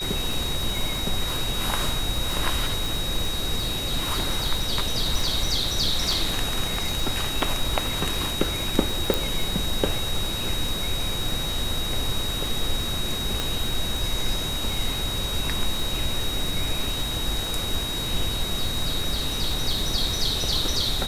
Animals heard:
American Robin, Ovenbird